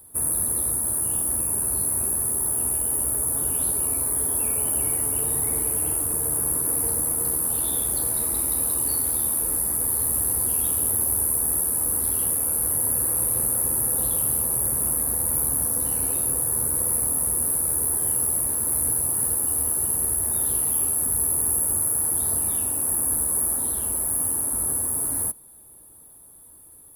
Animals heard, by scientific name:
Okanagana rimosa